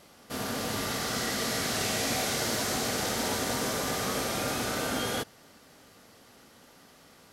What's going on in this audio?
jet engine start, CRJ 900
You will also be able to hear the APU in the background before the engine starts because that's how airplanes work. Some airplanes just have quieter APUs.
Recorded with ICD UX560, possibly while using a deadcat.